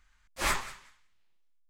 Mage Teleport Skill
curse, mage, magic, magician, skill, spell, telekinesis, teleport